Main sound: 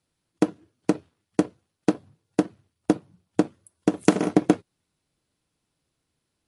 drip